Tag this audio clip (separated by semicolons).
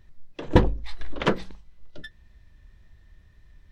outside; door; car; open